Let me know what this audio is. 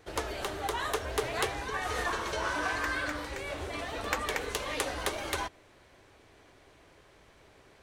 crowd ext cheer encore spanish
encore, spanish, ext, crowd, cheer